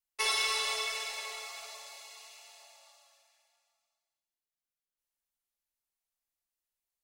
A bizarre, rather strange sounding hit intended to startle audiences or emphasize an action.